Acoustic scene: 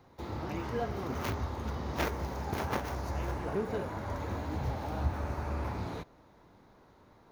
street